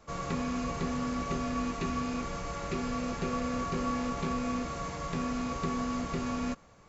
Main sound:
slide rail